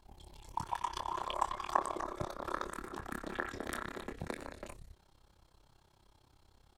kettle pour into cup 001
Boiling water being poured into a mug.